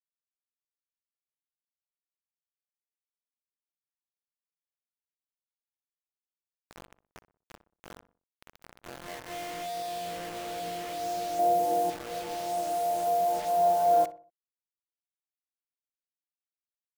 Divine drone
Something I slowed down in a track
space, divine, drone, pad, dreamy, ambient, soundscape, string